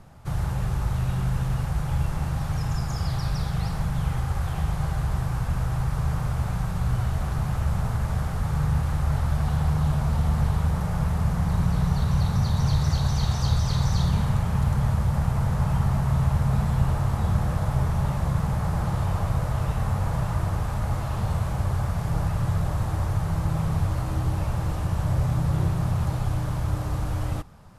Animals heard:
Ovenbird, Yellow Warbler